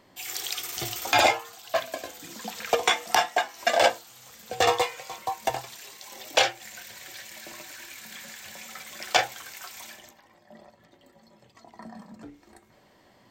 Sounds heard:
cutlery dishes, running water